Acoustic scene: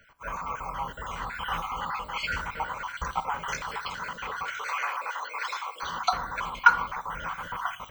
park